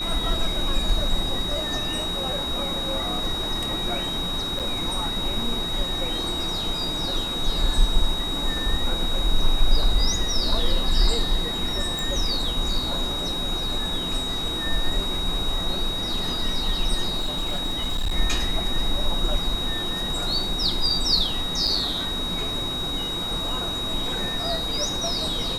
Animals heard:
Rufous-collared Sparrow